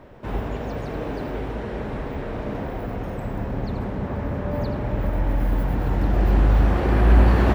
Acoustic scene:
street